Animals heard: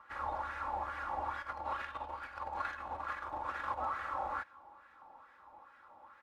Canada Goose, Red-winged Blackbird